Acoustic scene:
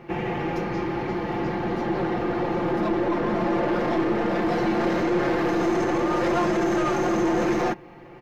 subway